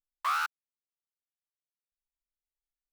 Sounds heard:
alarm